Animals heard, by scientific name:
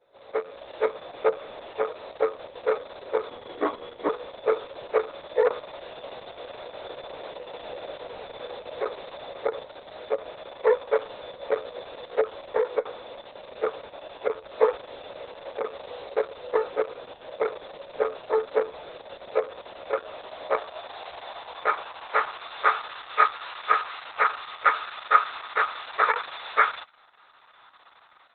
Boana faber